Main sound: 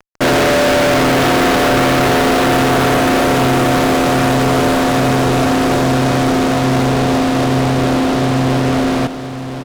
hiccup